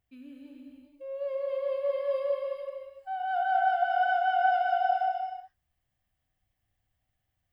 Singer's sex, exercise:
female, long tones